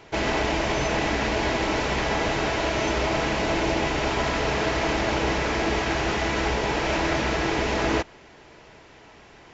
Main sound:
fan